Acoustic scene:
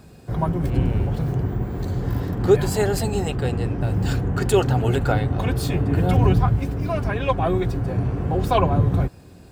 car